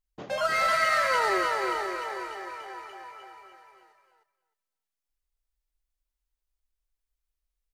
Love at first sight! Arrow hitting target plus anime 'wow'. Simple composite edit and level match.